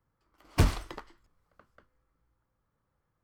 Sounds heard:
thump and thud